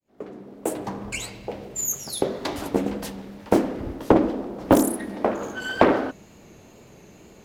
Girl walking using high-heeled shoes.